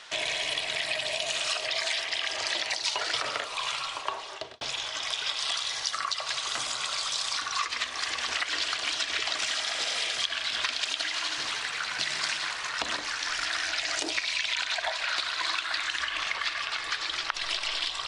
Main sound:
stream or river